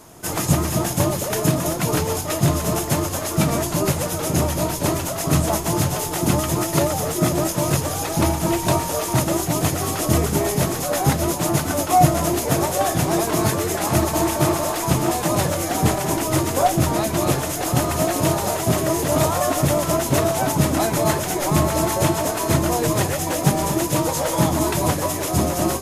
130519 Samba batucada Karneval der Kulturen Berlin
Rehearsal of a Samba School before starting the parade at the Berlin Carnival of Cultures May 2013(Karneval der Kulturen). Different drum sections of the whole bloco, cuicas, snare drums, bass drums, tamborims, shakers, cow bells. The puxador is singing a popular tune from Rio de Janeiro.Zoom H4n